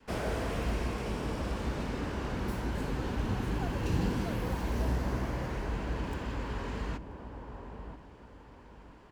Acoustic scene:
street